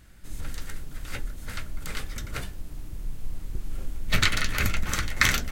Window Blinds Open Close
Window blind opening and closing.